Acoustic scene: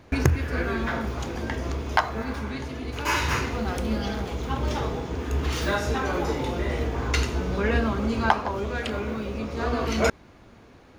restaurant